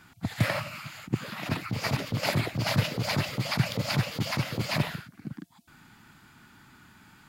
bike pump fast
I attached a Cold Gold contact mic to a small bike pump, then pumped. There is some minimal processing to remove the low frequency content from the movement of the contact mic.
pump, contact, bicycle, scrape, foley, bike, air